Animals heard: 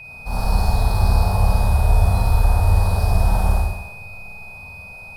American Goldfinch